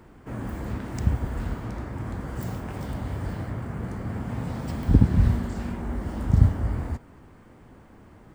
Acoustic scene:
residential area